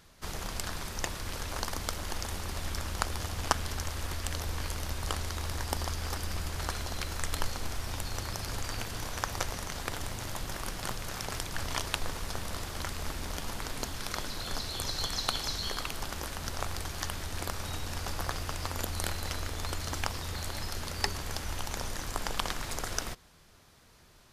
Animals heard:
Ovenbird, Winter Wren